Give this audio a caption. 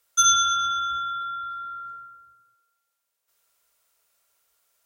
bell ding 2
Ding sound of a pet training bell.
Recording device: Blue Yeti